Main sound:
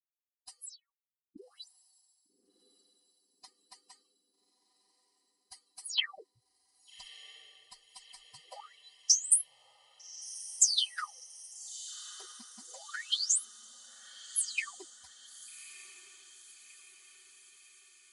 drums